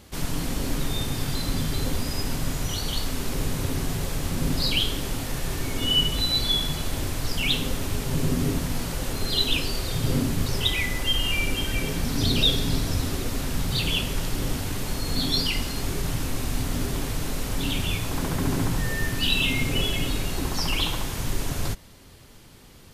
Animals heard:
Chestnut-sided Warbler, Hermit Thrush, Red-eyed Vireo